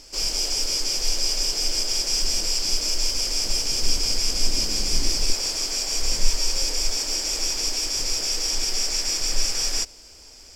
Grillen - viele Grillen, Tag
Ambience with lots of crickets at daytime
Recorded at Vulcano, Italy
day, ambience, field-recording, crickets